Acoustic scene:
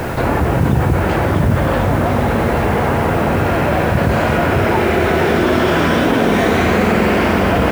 street